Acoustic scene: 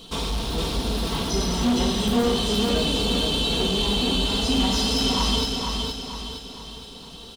subway station